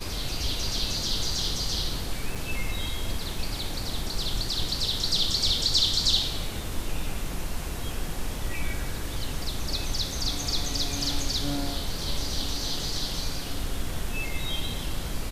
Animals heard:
American Robin, Ovenbird, Wood Thrush